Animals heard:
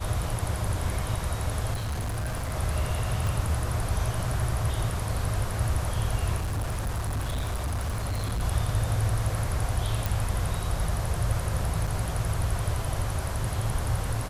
Red-winged Blackbird